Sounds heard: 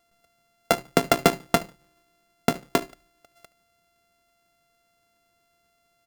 knock, door, wood, domestic sounds and home sounds